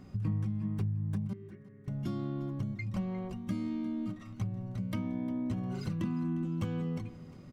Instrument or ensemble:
acoustic guitar